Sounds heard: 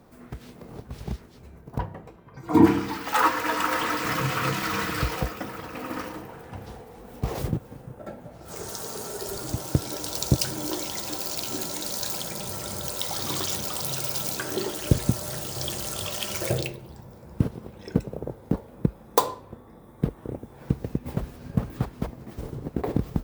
footsteps, light switch, running water, toilet flushing